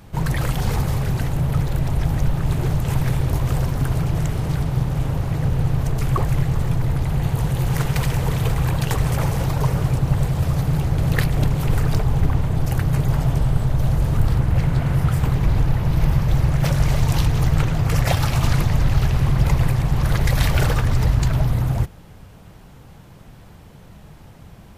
eighty containers 1
About 80 sea containers moving downstream on a ship towards Rotterdam (nl). I'm sitting on the riverbank with a recording Edirol R-09.
field-recording, traffic, water, river, engine, noise, nature